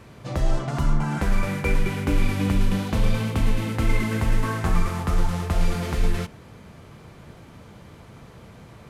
This is an intro i made for my first song. I used FL studio. This is just a first draft and it probably change a lot in te next few days. All feedback and suggestions are very much welcome.
140, bpm, intro, melody, saw, techno, trance